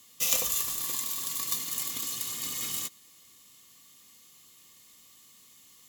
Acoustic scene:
kitchen